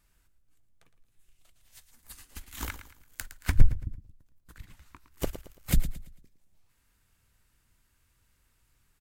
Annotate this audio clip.
Ripping Cardboard
cardboard, packaging, rip